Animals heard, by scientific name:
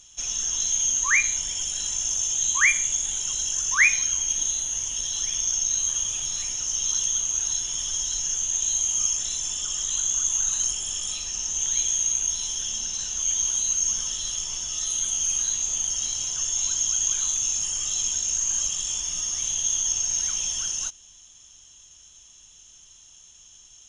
Leptodactylus fuscus